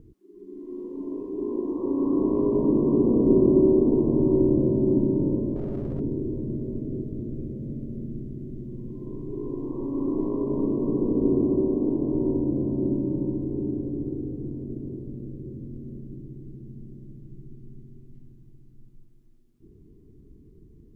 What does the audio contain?
Deep large, smooth and complex one shot movement in an electroacoustic style. Made of edited home recording.